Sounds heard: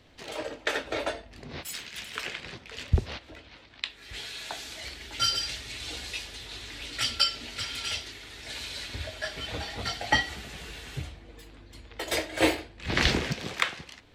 cutlery dishes, running water